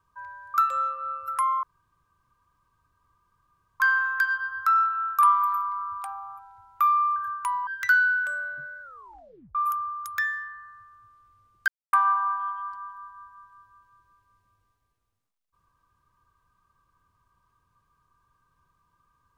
Limiter on: Hand Crank Music Box Amazing Grace
Old-Fashioned Hand-Crank Music Box - hymn Amazing Grace.
Music box rested on 3in x 5in piece of wood.
Audio with a "Limiter" on it, the other file had loud clicks, which were caused by the mechanism of the music box. This version uses a "Limiter" so the clicks are less noticeable.
Recorded in Learning Audio Booth
Microphone
USB Yeti mic, by Blue.
Music box image